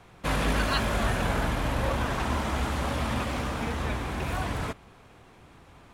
street-noises, recorded in June 2011 at the crossing of Felberstraße / Linzerstraße / Johnstraße